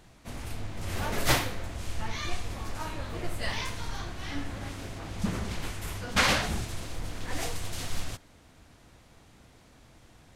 Bakery Shop (1) in Vienna, Austria
Inside a bakery shop in Vienna, Austria. Voices, Ambience. XY recording with Tascam DAT 1998, Vienna, Austria
Shop, Ambience, People, Atmosphere, Bakery, Voices, Austria, Vienna, XY-Stereo